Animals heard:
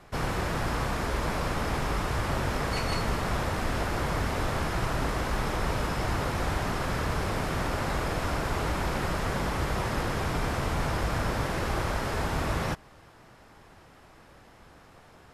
Black-chested Jay